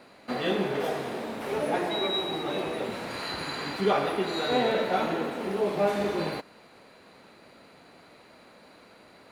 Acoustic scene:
subway station